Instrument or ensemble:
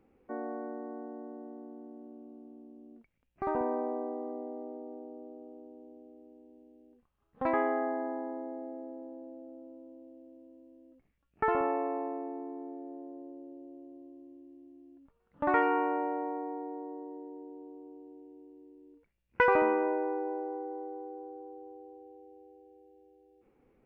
electric guitar